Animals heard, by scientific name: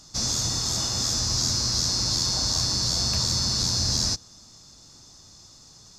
Megatibicen pronotalis